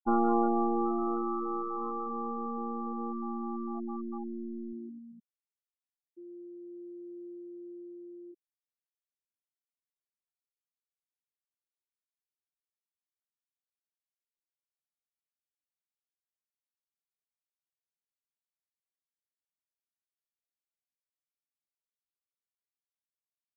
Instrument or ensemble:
grand piano